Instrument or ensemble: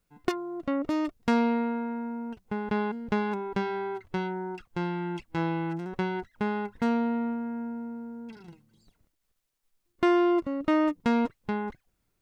acoustic guitar